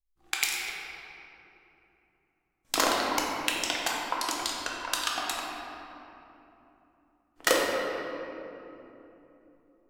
TIN CAN CRUSH
Stereo recording of a tin can being crushed.
Stereo Matched Oktava MC-012 Cardioid Capsule XY Array.